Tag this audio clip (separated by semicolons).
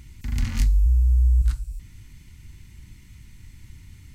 recording; transient; motor; big; bass; wobble; sub